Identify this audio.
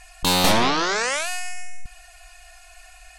Video Game SFX - Springboard / Trampoline / Jump
A cartoony springboard / trampoline effect. Perfect for retro video games.